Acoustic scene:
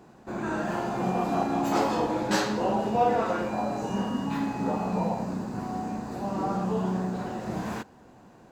restaurant